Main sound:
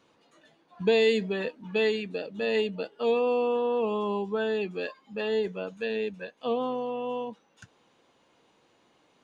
sigh